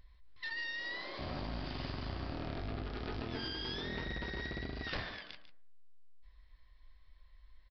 ballon platzt
combined several archive-sounds to get the impression of a balloon bursting because of to much pressure.
balloon, bursting, peng, platzen, sounddesign